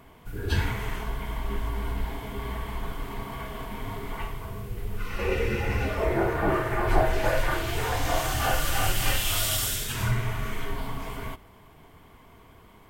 Japanese toilet1
Japan, Japanese, bathroom, electric, flush, flushing, toilet, toilet-flush, water, wc